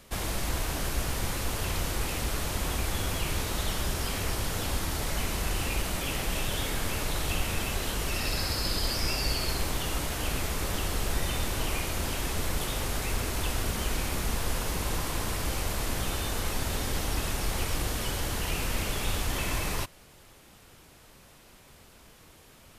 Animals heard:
Black-headed Grosbeak, Orange-crowned Warbler